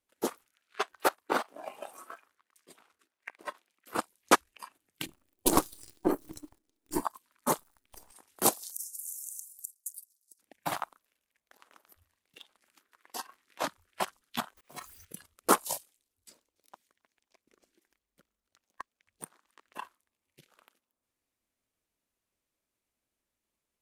Footsteps - Exterior - various steps, stumble, stops, dirty, stony path
I had a walk outside during the day, I tried to denoise the mainstreet that is a couple of hundred meters away as goog as possible.
Recorded with Behringer B-2 Pro.